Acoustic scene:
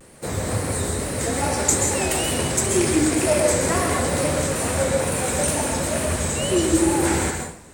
subway station